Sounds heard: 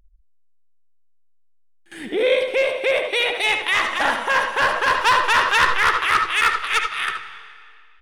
laughter, human voice